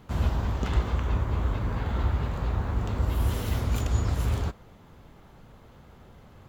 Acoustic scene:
park